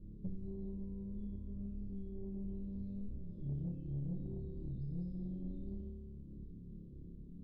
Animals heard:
Apapane, Iiwi, Red-billed Leiothrix